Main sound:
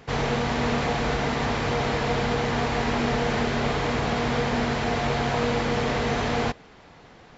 fan